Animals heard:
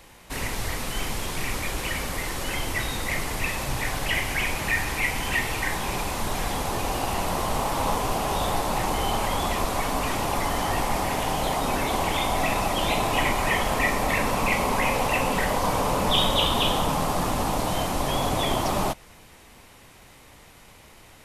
Yellow-whiskered Greenbul